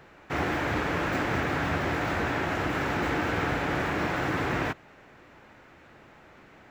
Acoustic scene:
subway station